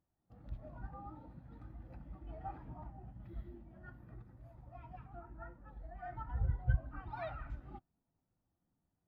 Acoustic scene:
park